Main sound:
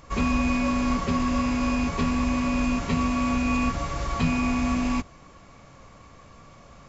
slide rail